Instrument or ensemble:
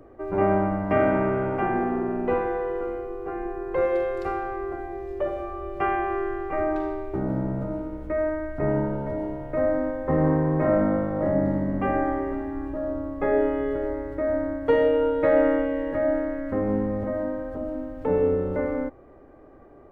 solo piano